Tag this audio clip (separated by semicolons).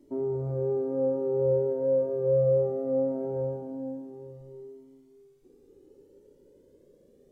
texture; soundscape; pads